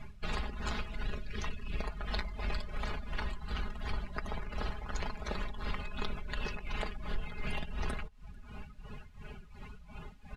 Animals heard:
American Robin